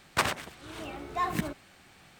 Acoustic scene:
crowded indoor